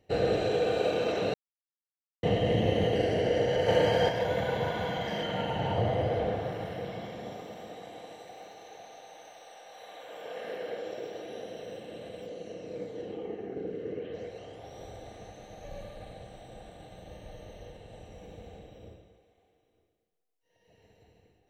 signalsounds for dark scary sound design